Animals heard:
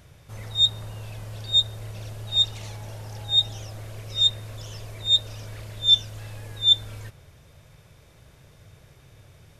Pygmy Batis